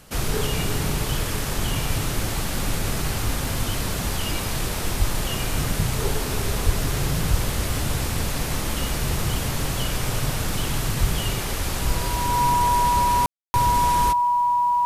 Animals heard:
American Robin